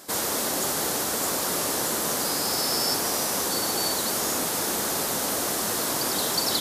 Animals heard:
Black-throated Green Warbler, Ovenbird